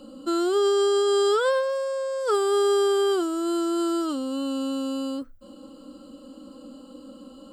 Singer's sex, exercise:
female, arpeggios